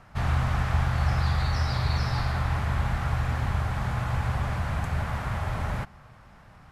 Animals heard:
Common Yellowthroat